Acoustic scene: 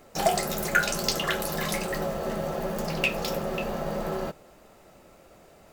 restroom